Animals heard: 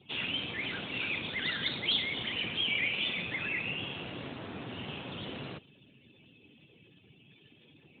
American Robin, Chestnut-sided Warbler, Ovenbird, Rose-breasted Grosbeak, Veery, Wood Thrush